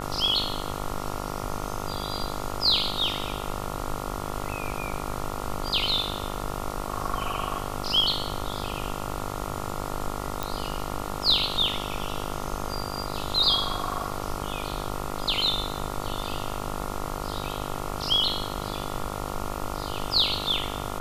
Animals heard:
Black-throated Green Warbler, Blue-headed Vireo, Hairy Woodpecker, Red-eyed Vireo, Unknown